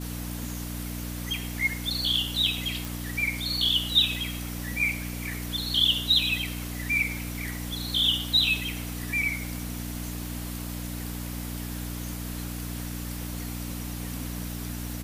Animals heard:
Spotted Morning-Thrush